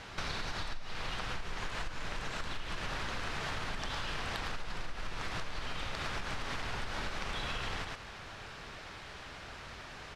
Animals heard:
Blackburnian Warbler, Ovenbird, Red-eyed Vireo